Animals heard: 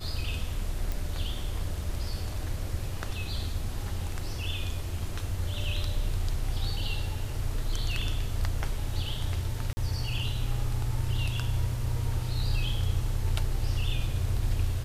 Red-eyed Vireo